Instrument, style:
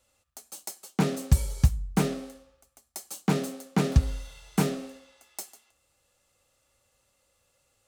drum kit, hiphop